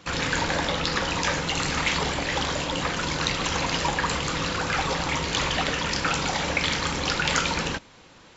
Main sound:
pump